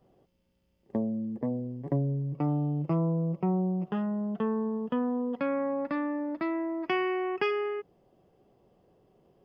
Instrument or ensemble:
electric guitar